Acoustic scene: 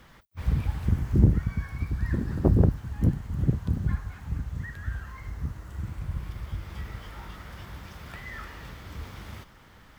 residential area